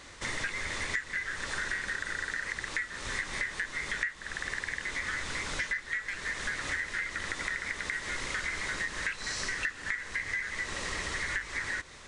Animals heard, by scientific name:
Boana bischoffi, Sphaenorhynchus surdus